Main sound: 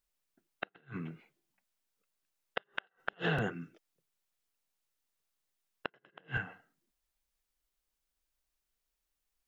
throat clearing